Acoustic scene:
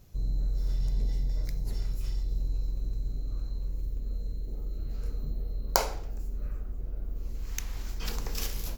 elevator